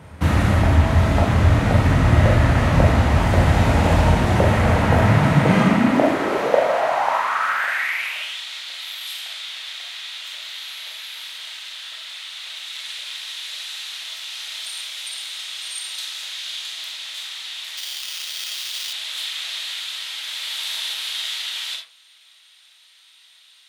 0268 Yeoksam on sunday
Traffic and people walking.
20120527